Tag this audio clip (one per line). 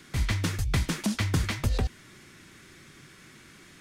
drums
hip-hop